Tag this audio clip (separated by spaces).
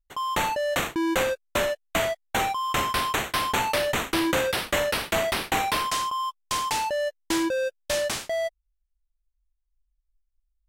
Pixel loop